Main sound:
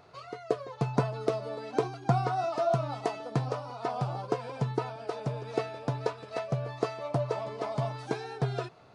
violin